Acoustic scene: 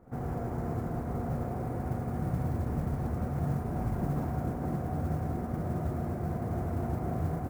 subway